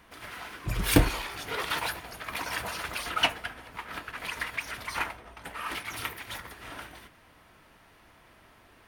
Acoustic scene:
kitchen